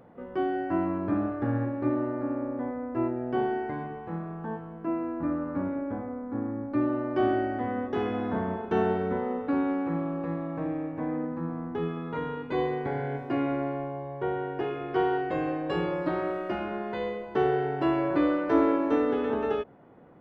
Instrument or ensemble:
solo piano